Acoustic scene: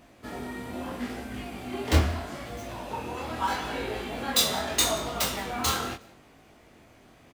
cafe